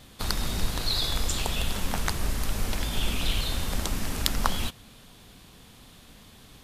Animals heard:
Black-capped Chickadee, Red-eyed Vireo